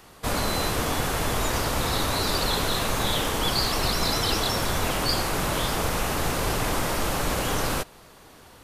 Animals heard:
Dusky Flycatcher, MacGillivray's Warbler, Mountain Chickadee, Western Tanager